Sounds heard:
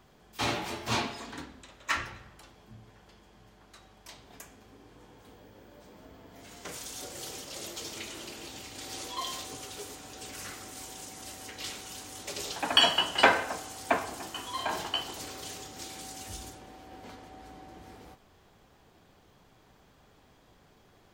cutlery dishes, microwave, phone ringing, running water